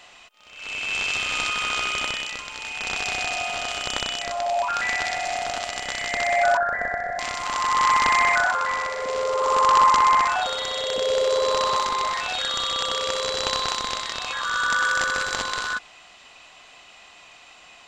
Noise phone
Noisy digital phone.
abstract, fx, noise, phone, synth, weird